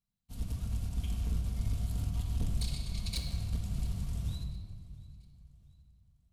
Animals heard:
Belted Kingfisher, Eastern Phoebe